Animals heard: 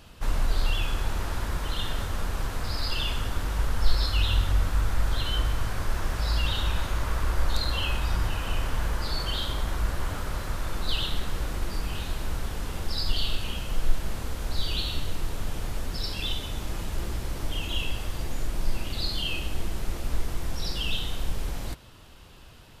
Black-throated Green Warbler, Red-eyed Vireo